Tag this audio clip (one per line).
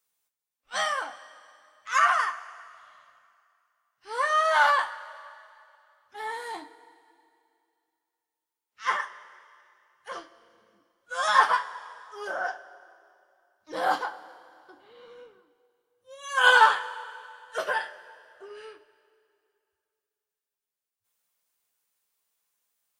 acting
actor
anime
attack
battle
combat
conversation
female
fight
fighter
fighting
girl
military
soldier
voice
voice-acting
war